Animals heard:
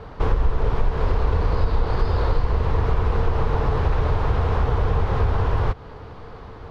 Common Yellowthroat